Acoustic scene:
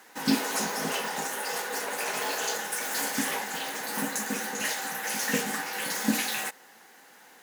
restroom